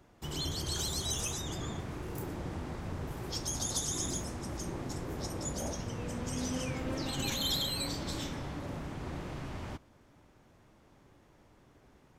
A small group of Black-handed Spider Monkeys calling to each other, with a cardinal and traffic in the background. Recorded with a Zoom H2.
cardinal, field-recording, monkey, primates, spider-monkey, traffic, zoo